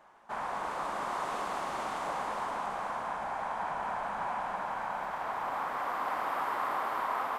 nice wind seamless loop
I have started working on 464108 "Soaring Clouds" by bruce965 who, I think, also deserves credit (note that 464108 was originally from 205966 by kangaroovindaloo).
I've created this by applying automation using "Slate Digital - Fresh Air" and "MIA - Thin". I've also added some reverb and some movement action in stereo space.
For "derivatives" (in which we've used other people's sounds) find the links to check the original author's license.
blow, breeze, zephyr, weather, gust